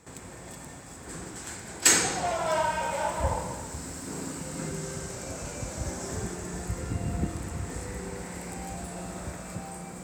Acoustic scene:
subway station